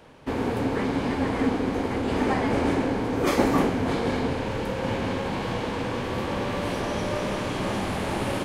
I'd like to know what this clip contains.
Japan Tokyo Ueno Train Station Engines Announcements Coughing Sneezing
One of the many field-recordings I made in train stations, on the platforms, and in moving trains, around Tokyo and Chiba prefectures.
October 2016. Most were made during evening or night time. Please browse this pack to listen to more recordings.
railway, footsteps, metro, beeps, rail, announcements, platform, train-station, tube, Tokyo, arrival, departing, subway, field-recording, train-tracks, public-transport, Japan, departure, tram, announcement, train, station, railway-station, transport, train-ride, depart, underground